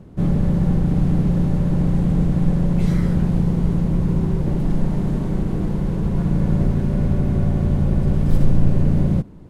Autobus Interurbano Madrid Parte Atras Mucho ruido de motor